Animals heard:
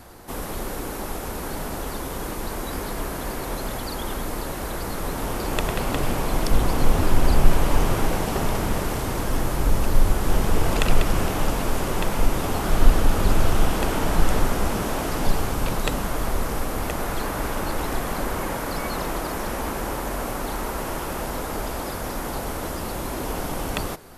Yellow-fronted Canary